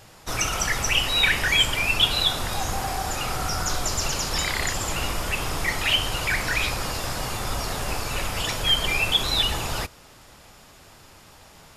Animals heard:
Variable Sunbird